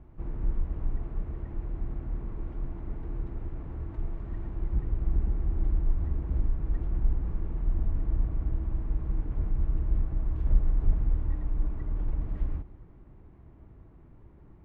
school bus or coach truck int driving medium speed4
speed, or, truck, school, bus, driving, medium, int, coach